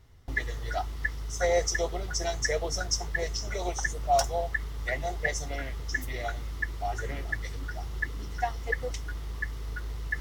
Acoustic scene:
car